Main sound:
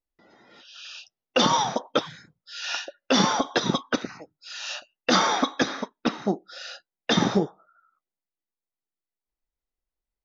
cough